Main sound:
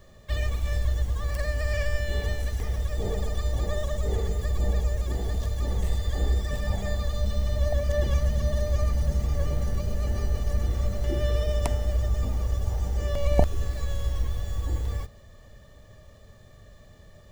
mosquito